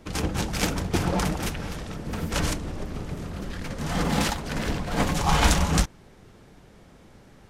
Oskar Eisbrecher
sound of a little boat breaking ice
recorded with sennheiser mkh 416 stereo and tascam hdp1
harbour, ship, water